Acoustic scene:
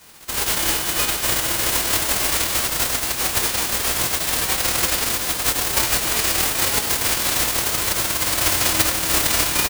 park